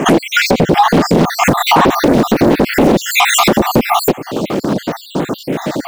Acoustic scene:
subway